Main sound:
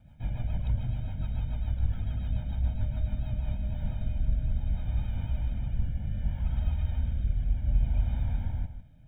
mosquito